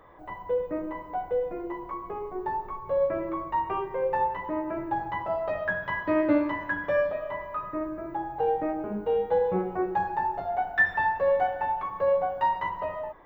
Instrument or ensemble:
solo piano